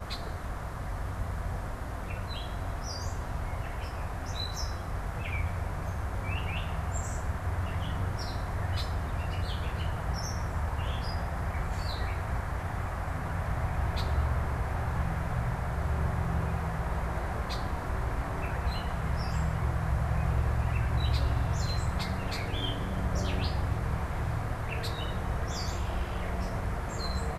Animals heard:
Gray Catbird, Red-winged Blackbird